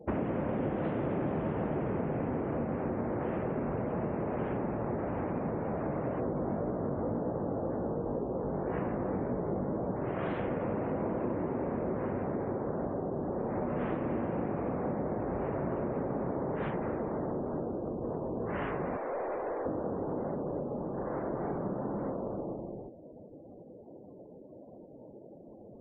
In the first part of the recording you hear the boiling, glowing lava in the crater, followed by a (small) eruption that made me jump in fear